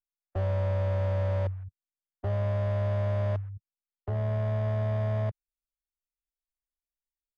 Some more Monotron-Duo sounds.
Still using the VST Tracker by MDA of Smartelectronix to provide a sub-oscillator to add to the monotron sound.
Not all sounds with the sub-oscillator sounded nice. I thought about not uploading this set, as most of the sounds are not very musically pleasant. - Althought there are a few that are ok.
Suspect that in some cases, the VST plugin is not very sucessfull at correctly tracking the pitch of the monotron sound.
Again, the last sound on the set is very unstable and wobbles a lot.